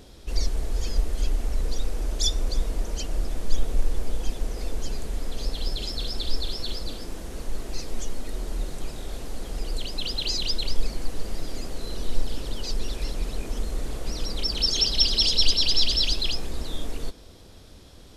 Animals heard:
Eurasian Skylark, Hawaii Amakihi